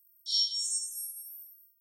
001-Bright Ice
Computer or Mobile Chat Message Notification
bell, bright, chiming, crystal, ping, sci-fi, sharp, wide